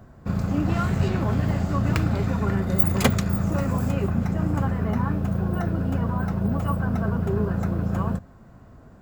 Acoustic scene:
car